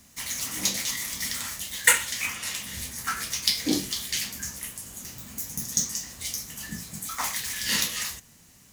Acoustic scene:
restroom